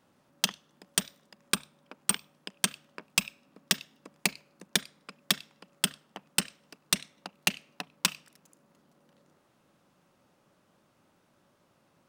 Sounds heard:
tools